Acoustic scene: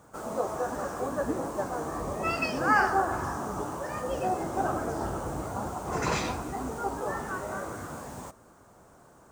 park